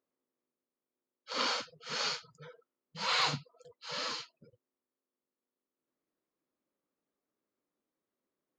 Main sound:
sniff